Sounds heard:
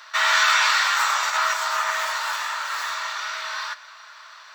footsteps, vacuum cleaner